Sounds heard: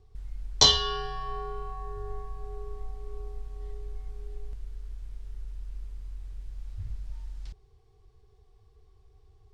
dishes and pots and pans, domestic sounds and home sounds